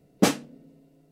Snare Drum sample with AKG-C314
Snare Drum sample, recorded with a AKG C314. Note that some of the samples are time shifted or contains the tail of a cymbal event.
snare, snare-drum, sample, drums, dataset, AKG-C314, drumset